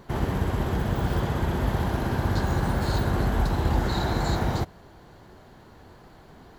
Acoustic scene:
street